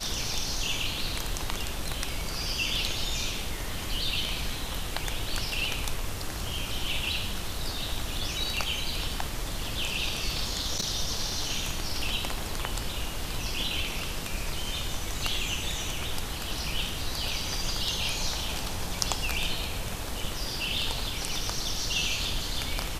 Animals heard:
Black-and-white Warbler, Black-throated Blue Warbler, Chestnut-sided Warbler, Ovenbird, Red-eyed Vireo